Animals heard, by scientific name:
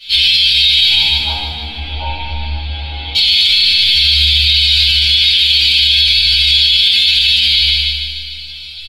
Psaltoda moerens